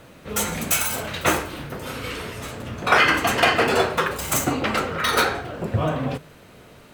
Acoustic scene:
restaurant